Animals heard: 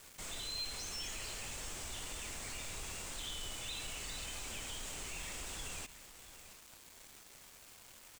American Robin, Hermit Thrush